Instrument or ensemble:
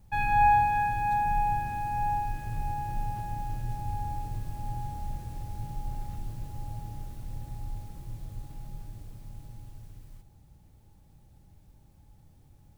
grand piano